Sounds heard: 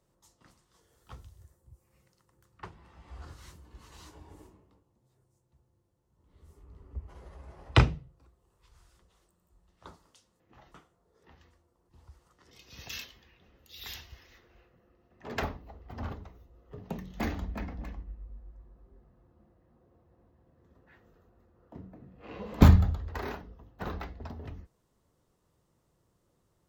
wardrobe drawer open close